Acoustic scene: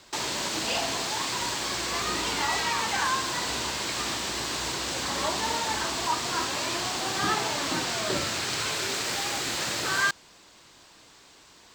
park